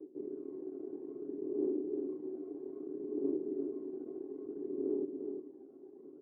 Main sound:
pump